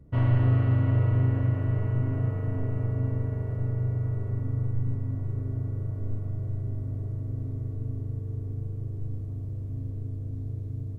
Crashing stinger#2
A basic stinger made by recording a prepared upright piano. Recorded with a pair of AKG C480's and a Neumann TLM 103 condenser microphone.